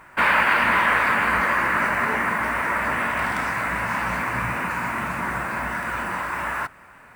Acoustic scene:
street